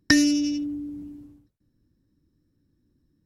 SanzAnais 62 D3 bzz
a sanza (or kalimba) multisampled with tiny metallic pieces that produce buzzs